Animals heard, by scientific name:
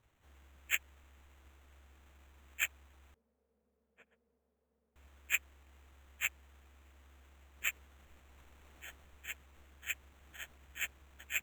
Phaneroptera nana